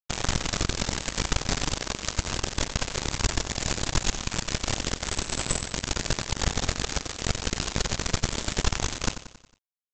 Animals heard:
Black-and-white Warbler, Golden-crowned Kinglet